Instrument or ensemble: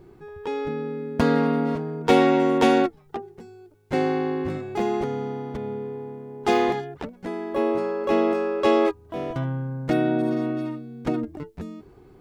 acoustic guitar